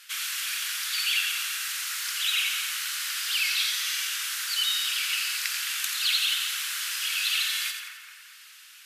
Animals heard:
Black-throated Blue Warbler, Eastern Wood pewee, Pine Warbler, Red-eyed Vireo, Wood Thrush